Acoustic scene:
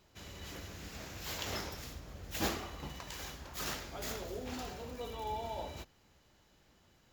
residential area